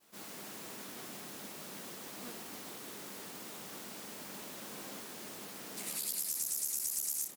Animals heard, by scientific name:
Chorthippus bornhalmi